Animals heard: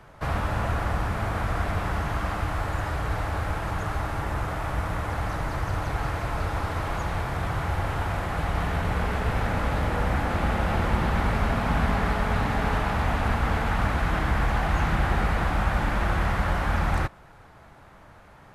Black-capped Chickadee